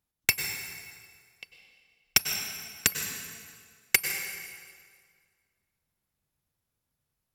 Rock Hammer Chisel 01
Hammering a chisel into hard rock.
Rode M3 > Marantz PMD661.
breaking-rock, chisel, rock-break, rock-breaking, rock-chisel, rock-hammer